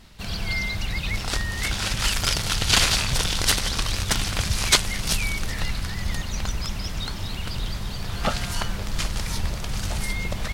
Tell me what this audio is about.
Recording of a highland cow walking and munching on a grass, birds and sheep in the background.